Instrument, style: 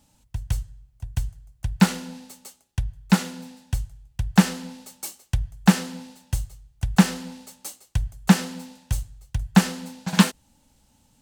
drum kit, rock